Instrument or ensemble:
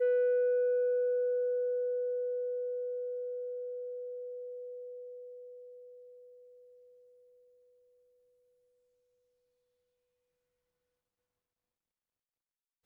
vibraphone